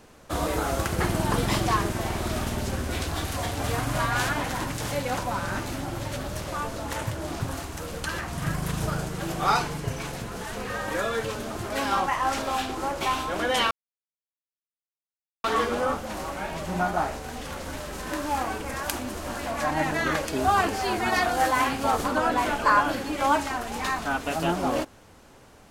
Thailand Bangkok market int covered food busy activity2 plastic bags, wet steps, voices +passing motorcycles
activity, Bangkok, busy, covered, field-recording, food, int, market, Thailand, wet